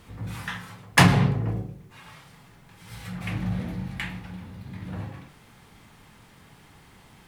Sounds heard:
sliding door, door, domestic sounds and home sounds